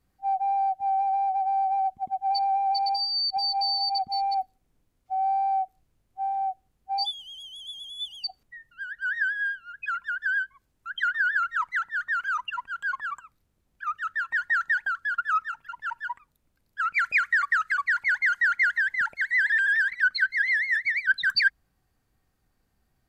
Bird Water Whistle
Making noises with a whistle filled with water. Recorded with a Zoom H2
flute, instrument, music, musical, warble, warbling, water, whistle